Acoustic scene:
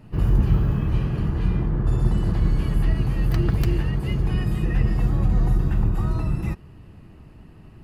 car